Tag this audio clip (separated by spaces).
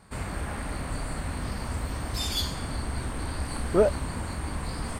Field Park playground Recording